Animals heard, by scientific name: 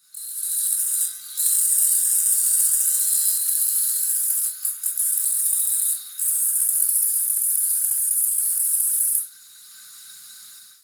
Tettigonia viridissima